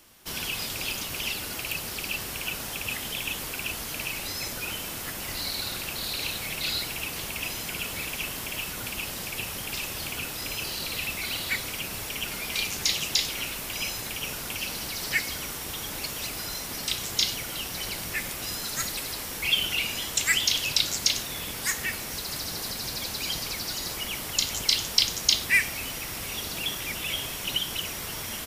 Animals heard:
Common Bulbul, Gray-backed Camaroptera, White-bellied Go-away-bird, Yellow-breasted Apalis